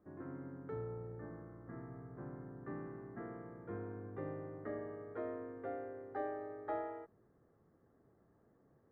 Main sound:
piano